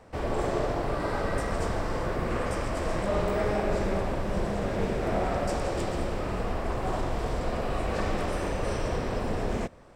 Airport hall ambience recorded with the Marantz PMD 661 MKII internal stereo mics.
soundscape, terminal, field-recordings, airport, people, aeropuerto, airport-hall